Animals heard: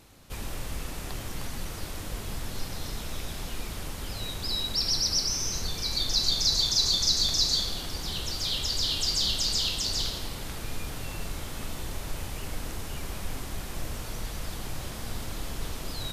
Black-throated Blue Warbler, Hermit Thrush, Mourning Warbler, Ovenbird